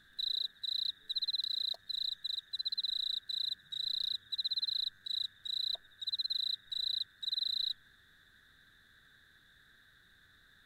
frogs and cicadas near pond
This is a recording of crickets or cicadas near a pond.
There is also a frog that makes occasional clicks in the recording too.
It was recorded on a Zoom H4n, using the internal stereo microphones.
It was recorded around 6pm in the evening.
cicada, crickets, field, field-recording, frogs, insects, nature, summer, vacation, water